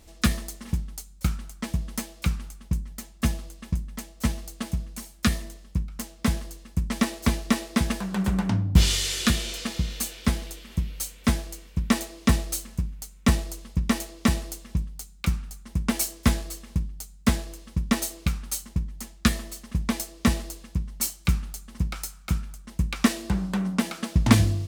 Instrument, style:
drum kit, dance